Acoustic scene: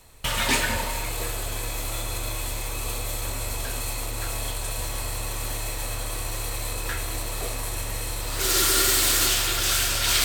restroom